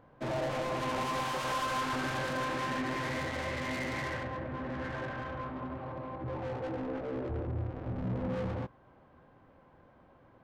Distorted drone on C with rich overtones created in Reaktor 5 processed with iZotope's Trash. Watch you ears and speakers!